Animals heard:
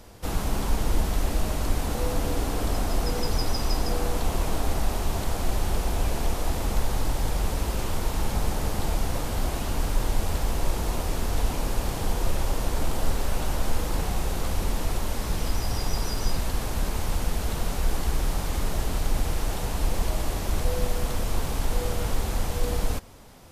Mourning Dove, Yellow-rumped Warbler